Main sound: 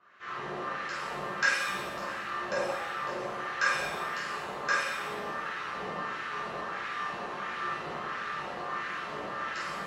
valve